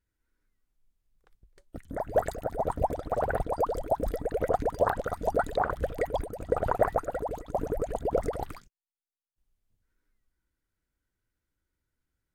14-1 Bubbles close
Bubbles in water
CZ, Czech, Panska, bubbles, glass, water